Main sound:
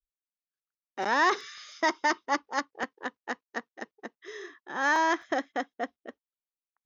laughter